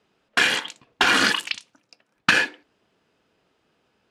Recording of spitting liquid. Recorded using a Sennheiser 416 and Sound Devices 552.